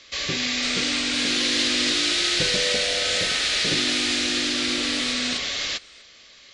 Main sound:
slide rail